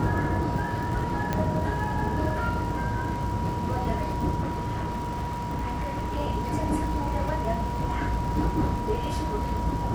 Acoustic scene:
subway